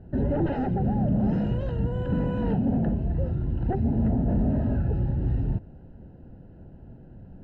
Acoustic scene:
restaurant